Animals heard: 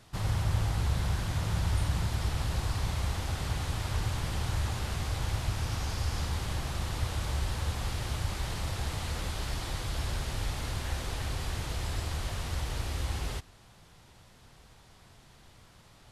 Chestnut-sided Warbler